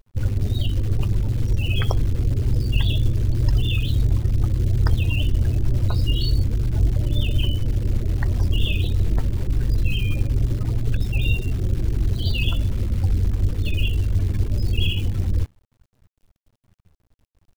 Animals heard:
Red-eyed Vireo